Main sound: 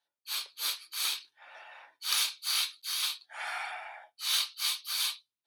sniff